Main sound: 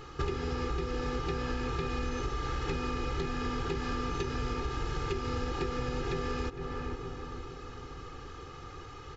slide rail